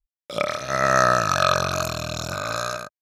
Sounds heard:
burping and eructation